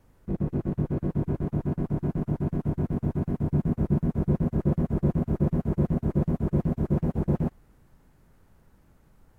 This was recorded by plugging in a smartphone through aux cord into my microKORG. The the audio source is then manipulated by the synthesizer and creates something entirely new and then outputs that sound directly into a Sony ICD-UX560F recorder.